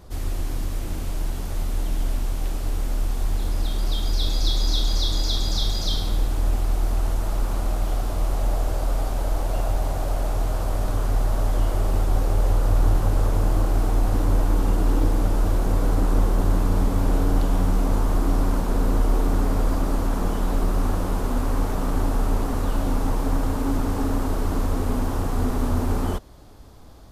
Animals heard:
Blue-headed Vireo, Ovenbird